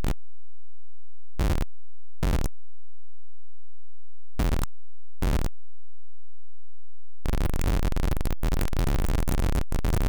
heartbeat-20bpm
A synthesised heartbeat created using MATLAB.
body, heart, heart-beat, heartbeat, human, synthesised